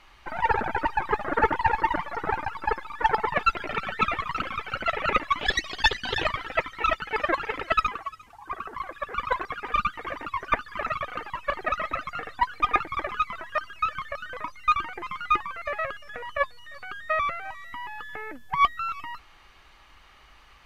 Sound Effect
Sample and hold effect
DIY, Modular, Synthesizer, Analog